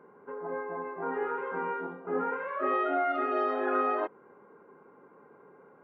concert-church-hallway
We attended a classic concert in a garden of a church, I believe it was in Dordrecht. This was recorded from the hallway, so it sounds distant
church, concert, hallway, music, outside